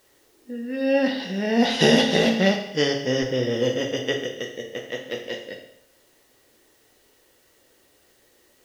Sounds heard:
laughter, human voice